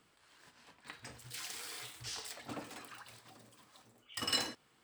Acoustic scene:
kitchen